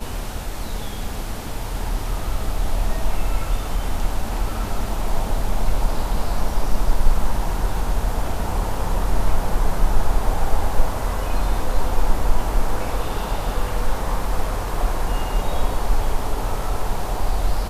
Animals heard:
Common Loon, Hermit Thrush, Northern Parula, Red-winged Blackbird